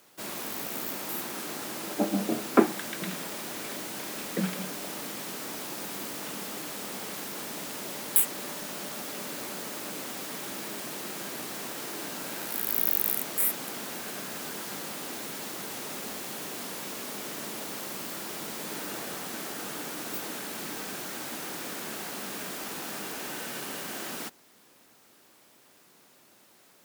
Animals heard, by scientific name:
Isophya speciosa